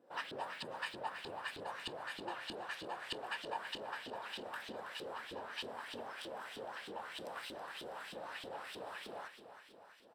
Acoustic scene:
residential area